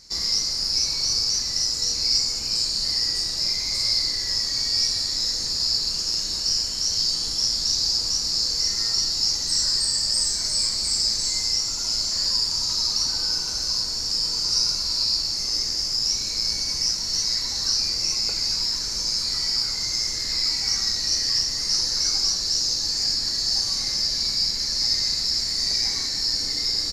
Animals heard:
Black-faced Antthrush, Dusky-throated Antshrike, Fasciated Antshrike, Hauxwell's Thrush, Mealy Parrot, Thrush-like Wren, unidentified bird